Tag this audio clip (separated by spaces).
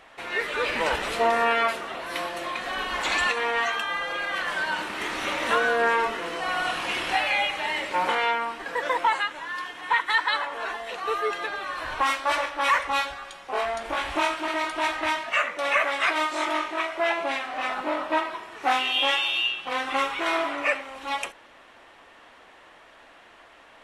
crowd festival jeanne malta performance poland poznan simone street theatre